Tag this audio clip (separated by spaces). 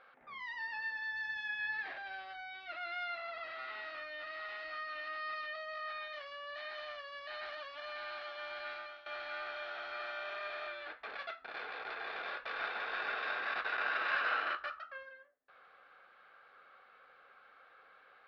balloon Squeaky inflate